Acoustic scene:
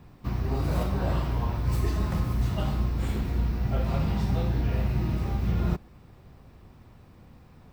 cafe